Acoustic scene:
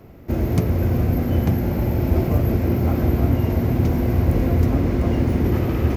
subway